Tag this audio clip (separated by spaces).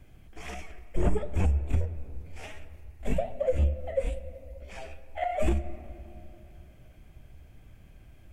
cry effects